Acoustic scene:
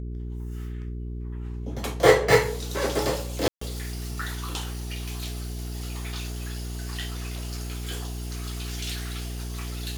restroom